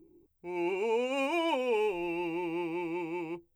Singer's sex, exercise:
male, arpeggios